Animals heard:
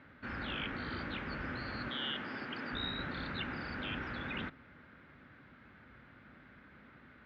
Eurasian Skylark